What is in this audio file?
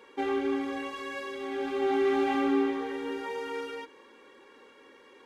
made with vst instruments
drone, ambience, drama, pad, space, dark, suspense, soundscape, ambient, atmosphere, scary, thiller, cinematic, music, trailer, deep, horror, background, dramatic, sci-fi, movie, mood, background-sound, film, hollywood, thrill, spooky